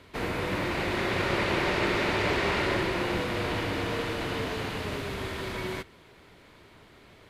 WIND IN MUSEUM LIFTSHAFT
The sound of wind recorded in a museum lift shaft early evening, on a very stormy day. Doors creaking open and banging shut, an electric fire's thermostat clicking on and off, and also the noise from the lift's calling system can be heard.